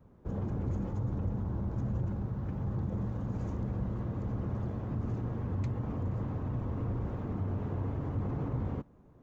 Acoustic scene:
car